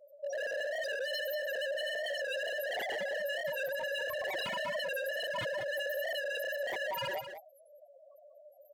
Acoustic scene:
restroom